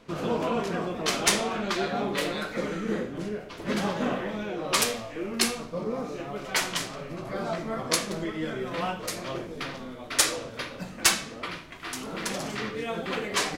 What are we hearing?
Sound recorded during the main festivities of Sant Andreu district in Barcelona. A room full of seniors, male, playing domino, at the Swimming club of the district. Recorded with Zoom H2.